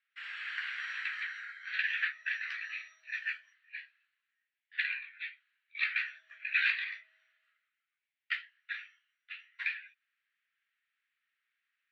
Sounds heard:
vacuum cleaner